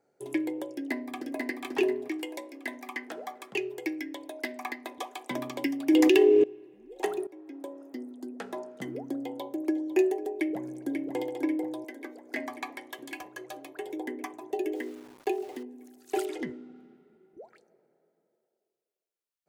Creative Sounddesigns and Soundscapes made of my own Samples.
Sounds were manipulated and combined in very different ways.
Enjoy :)
Water, Wet, Serene, Playful, Dripping, Mermaid, Slit-Drum, Percussive, Pentatonic, Melody, Childish